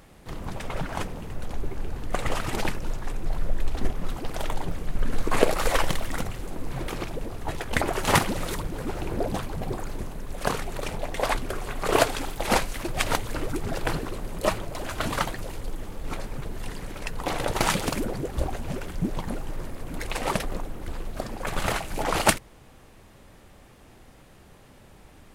santorini waves port
Waves recorded in Santorini main port.
boiling, greece, port, sea, waves